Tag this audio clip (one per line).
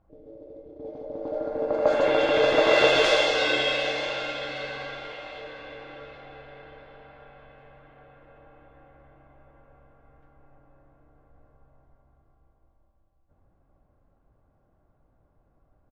attack
cymbal
long
roll
swell